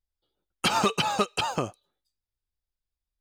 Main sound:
cough